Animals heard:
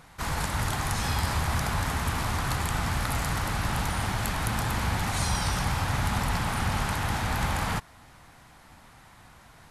Gray Catbird